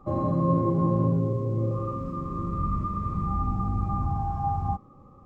Choral-style non-vocal lament. Ideal for wistful interlude or transition backgroung soundscape
Ambience, Choral, Chorus, Cinematic, Consoling, Film, Free, Hymn, Lament, Meditation, Mindful, Mournful, Movie, Soundscape, Spiritual, Wistful, Yearning